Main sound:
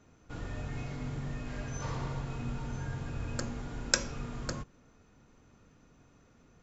valve